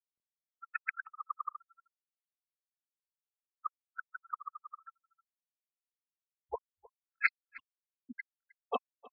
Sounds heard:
door open close